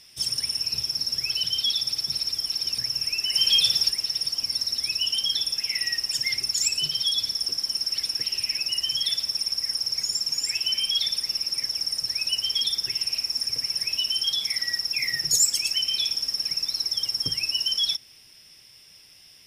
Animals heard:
African Bare-eyed Thrush, Red-backed Scrub-Robin, Red-cheeked Cordonbleu